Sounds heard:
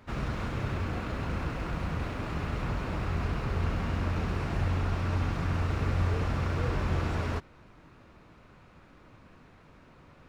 bus, motor vehicle (road), vehicle